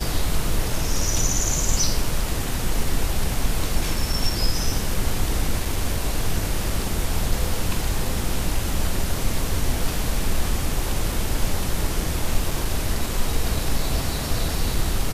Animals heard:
Black-throated Green Warbler, Northern Parula, Ovenbird